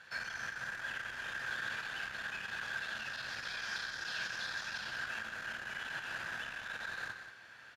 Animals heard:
Black-throated Blue Warbler, Black-throated Green Warbler, Ovenbird, Red-eyed Vireo, Scarlet Tanager